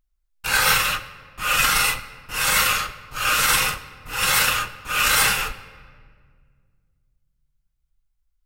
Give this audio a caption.
Dragging wood across carpet
dragging end of a longboard across a carpet floor
longboard, MUS152, carpet